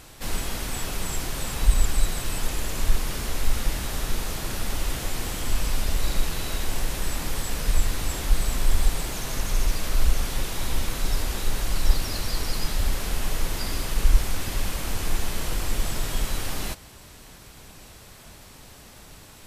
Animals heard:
Dusky Flycatcher, Golden-crowned Kinglet, Mountain Chickadee, Red-breasted Nuthatch